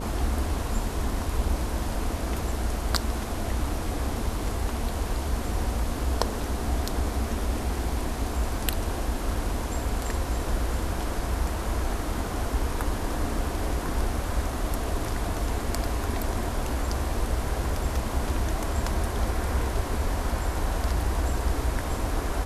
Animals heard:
Black-capped Chickadee